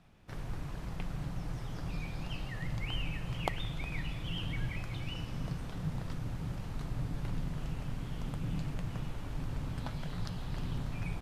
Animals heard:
Chestnut-sided Warbler, Mourning Warbler, Rose-breasted Grosbeak